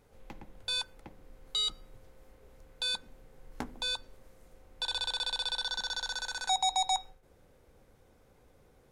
mySound GPSUK electronic toy calculator
An electronic toy calculator from the board game monopoly
Galliard, electronic, toy